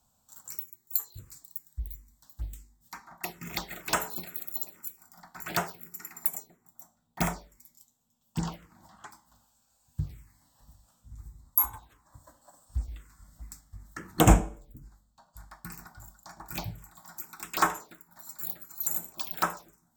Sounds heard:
door open close, footsteps, keychain